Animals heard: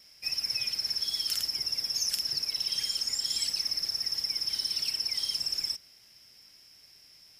Red-cheeked Cordonbleu